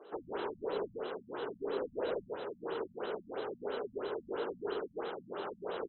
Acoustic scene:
residential area